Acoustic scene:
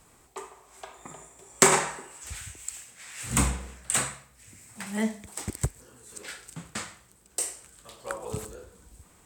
restroom